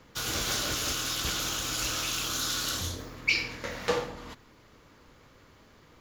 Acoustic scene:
restroom